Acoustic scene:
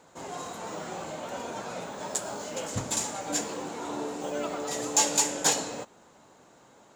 cafe